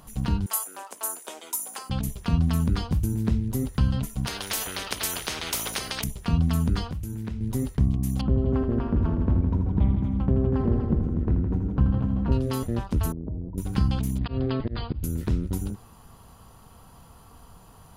Game background Music loop short
This Audio track was created with Apple Garageband back in 2013.
It was part of a game I made for my bachelors thesis.
This was the loop music loop while playing the game.
action, ambient, background, base, bass, comic, funk, funky, funny, game, guitar, music, perceussion, positive, strings, synth, theme